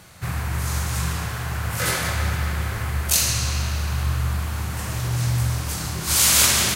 inside the well
stereo recording of dual mics lowered 10 meters into late 19th century water filled stone well next to abandoned mansion in Winchester, Kentucky. only processing : normalization. mic used : cheap MM-BSM-7 (Panasonic 61 Series) Miniature Stereo Binaural Mics with Sony minidisk recorder.